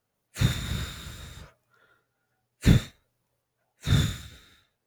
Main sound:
sigh